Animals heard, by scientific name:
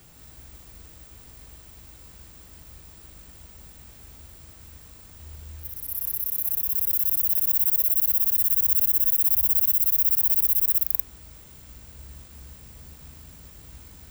Platycleis escalerai